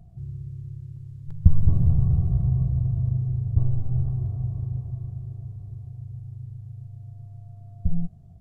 2023-01-07-dark-ambient-horror-ambience-001
creepy spooky haunted dark deep void black darkness
black, creepy, dark, darkness, deep, haunted, spooky, void